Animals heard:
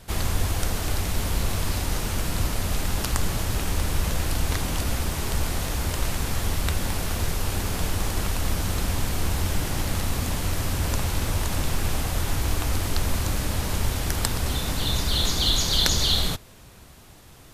Black-throated Blue Warbler, Ovenbird